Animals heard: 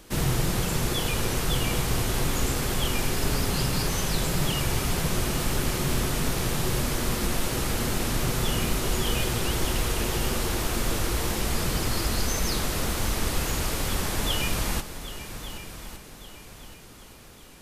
American Robin, Black-throated Gray Warbler